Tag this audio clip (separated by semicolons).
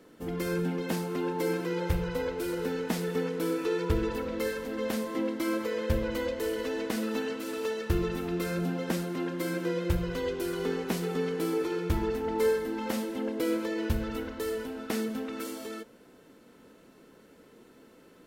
gaming; videogame; video-game; Thoughtful; Philosophical; gamedeveloping; indiegamedev; gamedev; videogames; music; music-loop; games; sfx; Puzzle; loop; indiedev; game